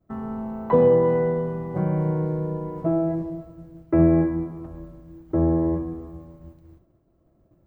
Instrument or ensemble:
solo piano